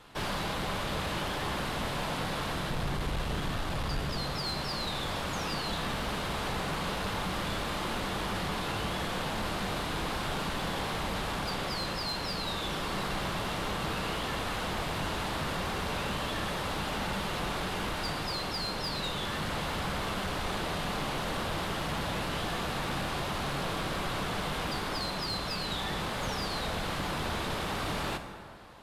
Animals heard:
Cabanis's Ground-Sparrow